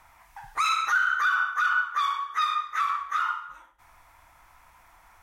small dog
small, bark, dog, pet, dogs, barking